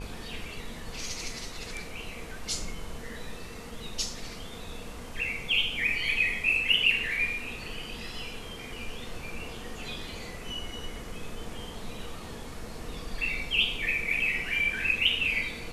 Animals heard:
Apapane, Hawaii Amakihi, Red-billed Leiothrix